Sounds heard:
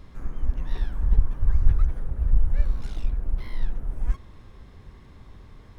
gull and seagull, bird, wild animals, animal